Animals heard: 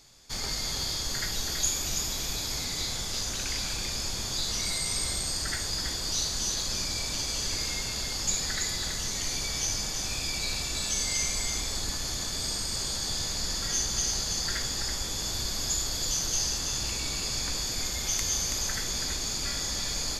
Hauxwell's Thrush, unidentified bird